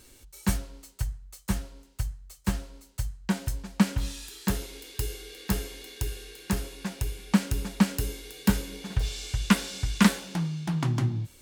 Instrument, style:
drum kit, rock